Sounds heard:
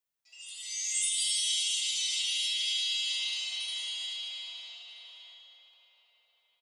chime, bell